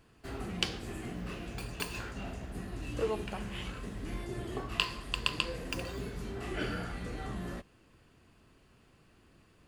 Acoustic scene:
restaurant